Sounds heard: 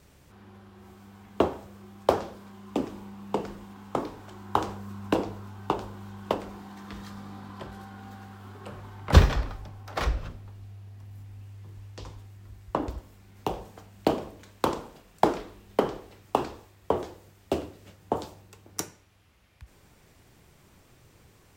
footsteps, light switch, window open close